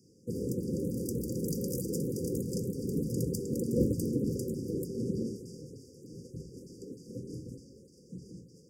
Grist Mill Process Stop
corn, farm, flour, grind, grist, industrial, machine, meal, mill